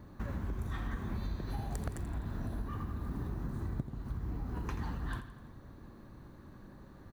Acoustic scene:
park